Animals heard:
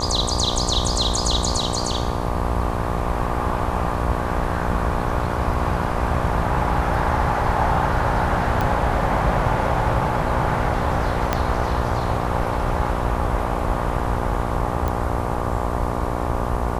Ovenbird